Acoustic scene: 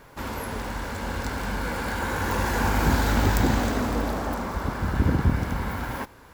street